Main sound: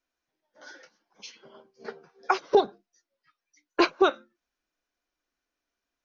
cough